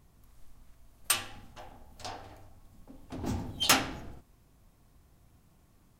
Cell Door 2
Sound of cell door shutting.